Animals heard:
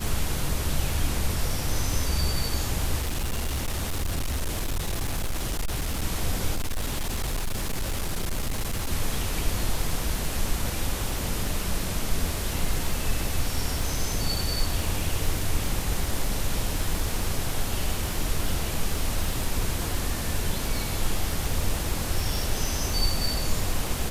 Black-throated Green Warbler